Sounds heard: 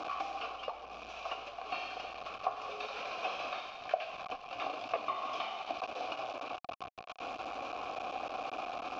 cutlery and silverware, dishes and pots and pans, domestic sounds and home sounds